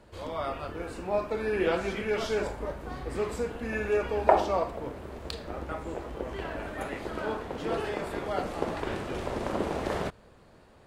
hippodrome.race #3 finish
Finish of the race #3.
Recorded 2012-09-29 12:30 pm.
announcer, racetrack, broadcaster, voice, speech, Omsk, hippodrome, 2012, horse, race, bell, russian-speech, speaker, russian, Russia